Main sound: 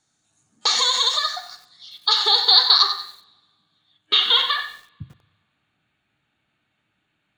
laughter